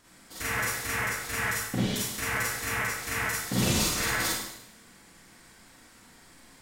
Breakcorey loops recorded around 270 Miles Per Hour. Took a few
breakbeats into Zero X beat creator and exported each piece (slice it